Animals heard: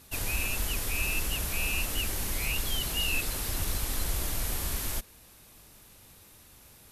Chinese Hwamei, Hawaii Amakihi